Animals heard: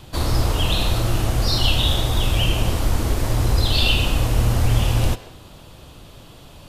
Eastern Phoebe, Red-eyed Vireo, Scarlet Tanager